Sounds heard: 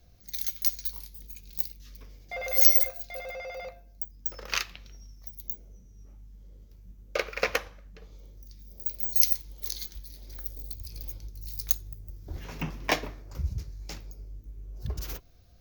bell ringing, keychain, wardrobe drawer open close